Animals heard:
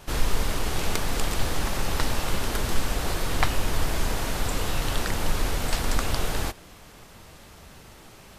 Red-eyed Vireo